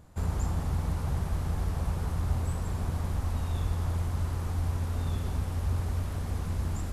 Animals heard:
Black-capped Chickadee, Blue Jay